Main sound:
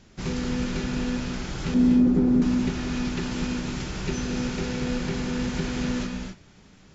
slide rail